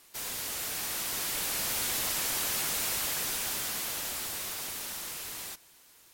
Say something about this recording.
Precise whitewave 10sec
A white wave sound. No volume increase for the first half second, then ramping up in a slight curve to full volume at 4.5 seconds and ramping back down from 5.5 seconds to mirror the start.
ambience, ambient, artificial-wave, atmosphere, effects, electronic-wave, fx, hiss, hissing, noise, sound, wave, wave-sound, white-noise